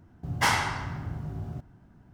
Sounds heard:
clapping, hands